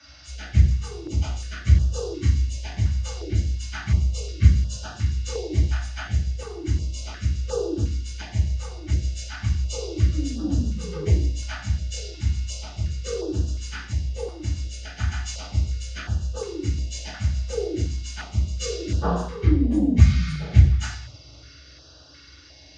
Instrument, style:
drum kit, afrocuban